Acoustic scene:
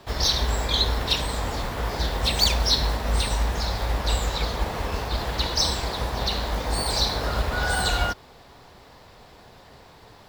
park